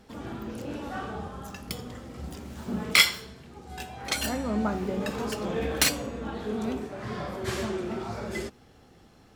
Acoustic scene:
restaurant